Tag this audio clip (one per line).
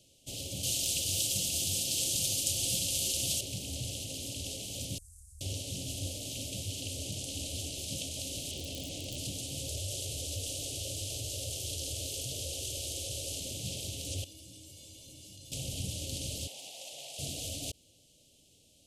animals
field-recording